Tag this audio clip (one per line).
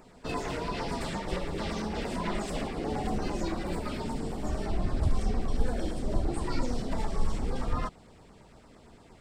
ambience
craftsmen
field-recording
medina
Tunis
voices